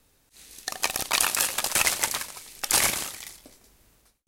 rs polystyrene handling 07
A session to test out my new Shure Motiv MV88. All recordings are of a bowl of polystyrene packing peanuts.
beads, packaging, packing, polystyrene, peanuts, S